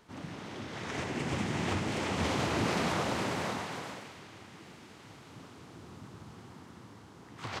20121014 surf closeup 06
Waves breaking on a sandy shore, recorded right over the source. Good stereo image better appreciated in headphones. Recorded at Barra del Rompido Beach (Huelva province, S Spain) using Primo EM172 capsules inside widscreens, FEL Microphone Amplifier BMA2, PCM-M10 recorder.
Spain, surf, field-recording, waves, rumble, beach, splashing, water